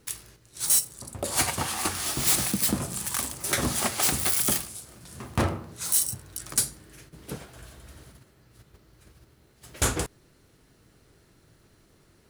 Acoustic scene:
kitchen